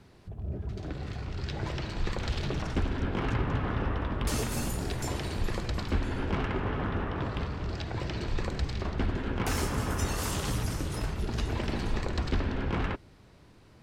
A custom sound effect I created for a production of "Nightfall with Edgar Allan Poe."
This sound is intended to serve as the audio of the moment the House of Usher "falls."
collapse, poe, destruction, house